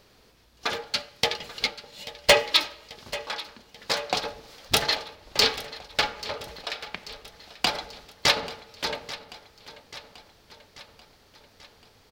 Walking up and down aluminum ladder. Recorded on EVO 4G LTE phone.